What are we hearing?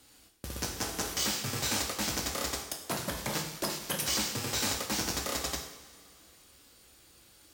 Orion Beat 3
LSDJ At its best (well... ) I just bought the thing. Lay off these rythms Kids....
table, today, my, me, kitchen, lsdj, c64, glitch, chiptunes, drums, sounds, melody, big, little, nanoloop